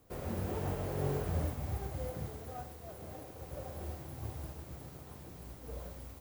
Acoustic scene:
residential area